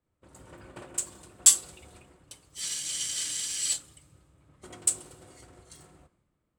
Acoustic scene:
kitchen